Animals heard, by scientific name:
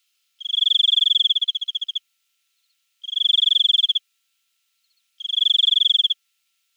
Teleogryllus mitratus